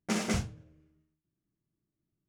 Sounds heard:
snare drum, drum, percussion, musical instrument, music